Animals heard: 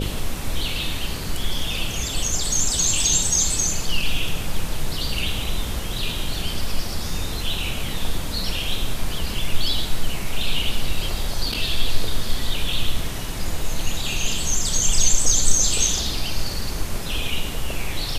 Black-and-white Warbler, Black-throated Blue Warbler, Ovenbird, Pine Warbler, Red-eyed Vireo